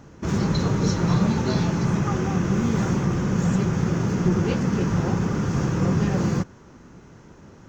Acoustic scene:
subway